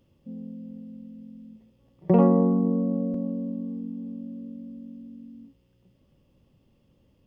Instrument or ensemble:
electric guitar